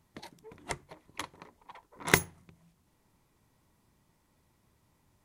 Opening a large metal latch